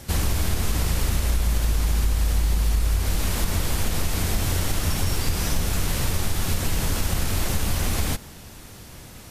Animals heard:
Black-throated Green Warbler